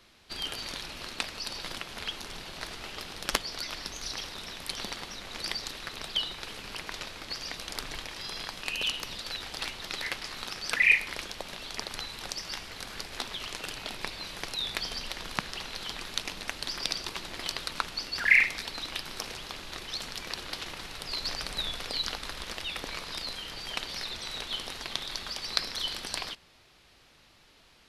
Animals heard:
Hawaii Akepa, Iiwi, Omao, Warbling White-eye